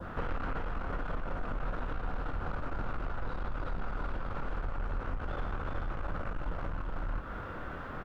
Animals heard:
Ovenbird, Red-eyed Vireo